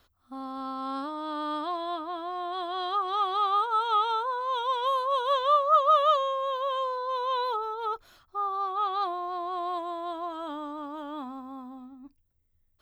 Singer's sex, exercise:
female, scales